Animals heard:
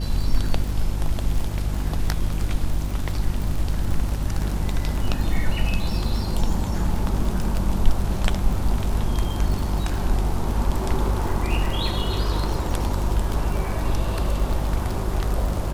Hermit Thrush, Red-winged Blackbird, Swainson's Thrush